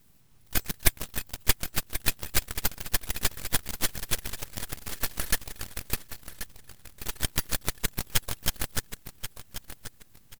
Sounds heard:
keys jangling, domestic sounds and home sounds